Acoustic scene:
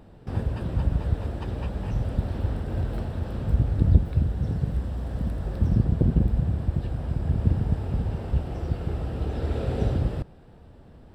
residential area